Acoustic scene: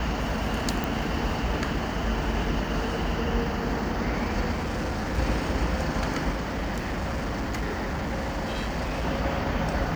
residential area